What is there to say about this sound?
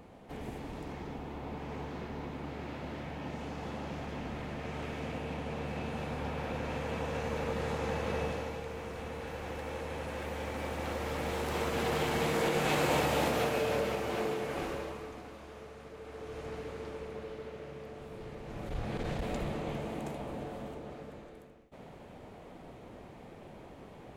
Truck-Uphill
Truck driving uphill.
Stereo recorded with Zoom H6.
Edited with Audacity.
I would love to hear your feedback and critique.
Countryside, engine, Passing, Road, Transport, Truck